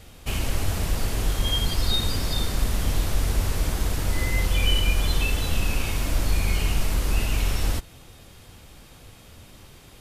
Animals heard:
American Robin, Hermit Thrush